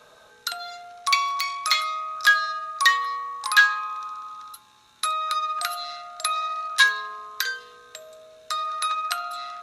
HAPPY BIRTHDAY MUSIC BOX
A hand-cranked music box mechanism extracted from the base of a tin of 'Birthday Biscuits'.
Musical-box, Hand-crank, Wind-up-and-play, Music-box